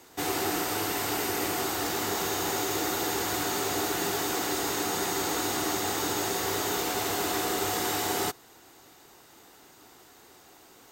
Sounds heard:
vacuum cleaner